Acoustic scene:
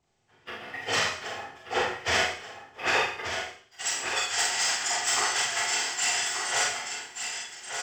kitchen